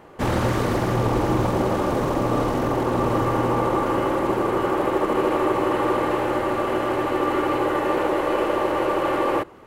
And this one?
Sound squeezed, stretched and granulated into abstract shapes
abstract, drone, noise